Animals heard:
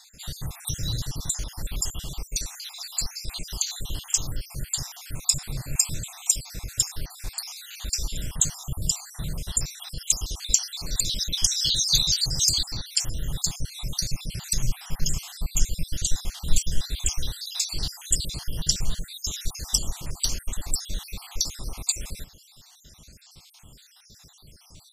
Black-capped Chickadee, Black-throated Blue Warbler, Black-throated Green Warbler, Ovenbird, Red-eyed Vireo